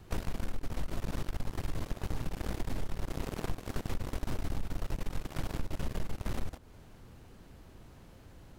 Brown noise generated with Cool Edit 96. No effects.